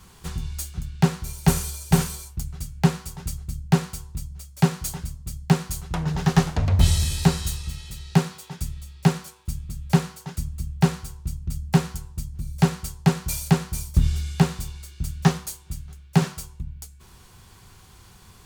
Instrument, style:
drum kit, rock